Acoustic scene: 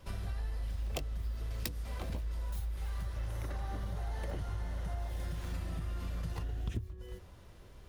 car